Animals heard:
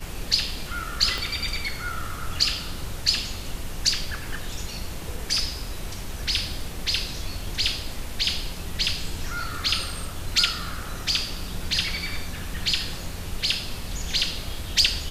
American Crow, American Robin